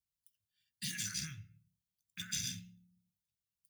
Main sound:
throat clearing